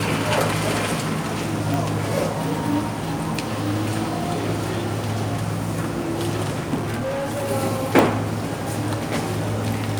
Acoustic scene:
cafe